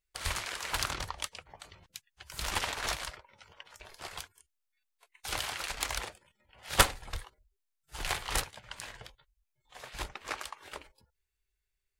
Grabbing and releasing a large sack of potatoes, with a paper rustle sound.
fold, potatoes, rustle, sack